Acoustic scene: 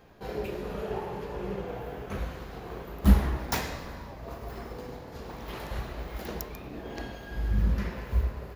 elevator